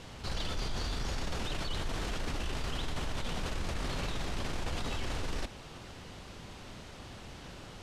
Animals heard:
Indigo Bunting, Red-eyed Vireo